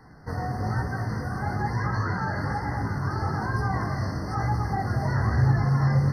Ambient street sounds followed by noisy women leaving a club.
girls, club, ambient